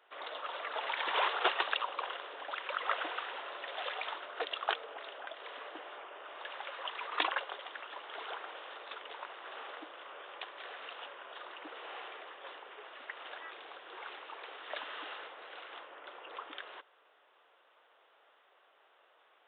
seashore tunisia - stone light
beach, seashore, tunisia